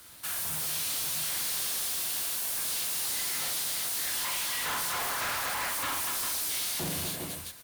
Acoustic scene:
restroom